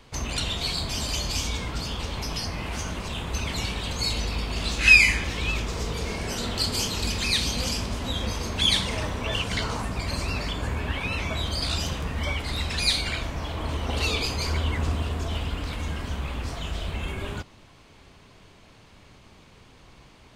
In the small zoo at summer. Park naturalists. Center of city. Tweet. Noise of cars and tram on the road. Somebody talks on the mobile phone. Sound of thunderstorm incoming.
Recorded: 25-07-2013.
XY-stereo.
Recorder: Tascam DR-40
atmosphere, birds, ambient, ambience, soundscape, city, background-sound, ambiance, field-recording, mammal, town, noise, zoo, animal